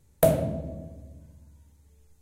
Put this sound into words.
Cork pop
cork plopp plop